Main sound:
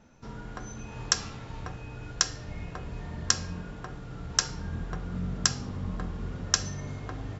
valve